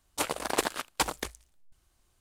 footsteps - ice 06
Walking on a pile of ice cubes while wearing mud boots.
crunch, ice, cold, walk, walking, footsteps, snow, feet, winter, water, crunching, footstep, steps, crunchy